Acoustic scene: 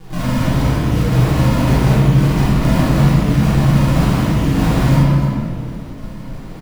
bus